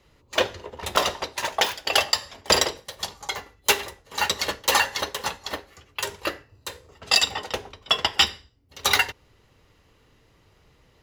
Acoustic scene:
kitchen